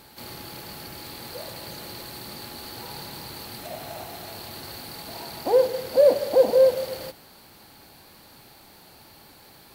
Gallant.Alabama.BarredOwl
A Barred owl vocalizing at 3am from the wooded area next to my home.
Barred, bird, birds-of-prey, calling, hoot, nature, nocturnal, noises, outdoor, owl, sounds